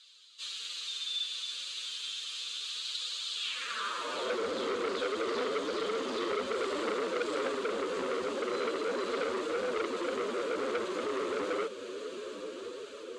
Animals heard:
Black-capped Chickadee, Black-throated Green Warbler, Ovenbird